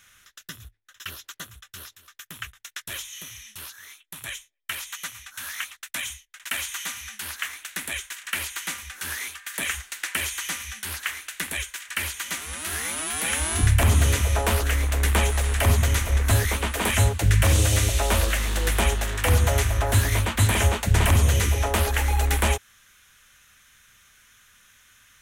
crunch beat 132 BPM M
Stereo beat with some Melody/bass. Made in my daw.
All for the pack, the beats 'n stuff pack!
kick, big, beat, bass, break, beatbox